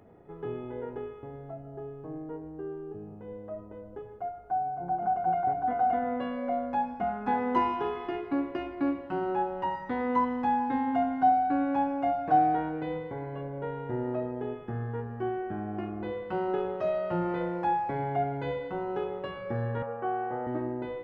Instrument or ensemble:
solo piano